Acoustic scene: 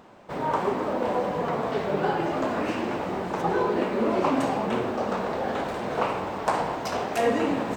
crowded indoor